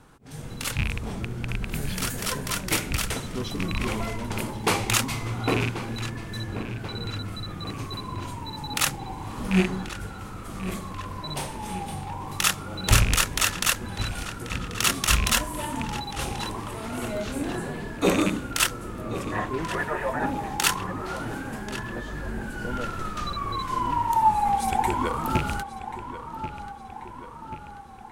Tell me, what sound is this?
Camera clicks in Israeli Court
Photographers taking photos inside a court in Israel. Sirens from distance. Some Hebrew words
camera-clicks, siren, Israel, Hebrew, journalist, court